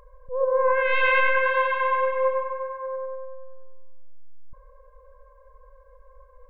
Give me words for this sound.
Medium high pitched "alien moan," FM synth with sweeping vocal formant filtering, vibrato at end. (MIDI 72).